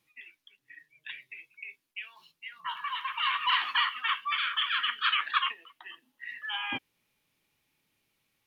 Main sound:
laughter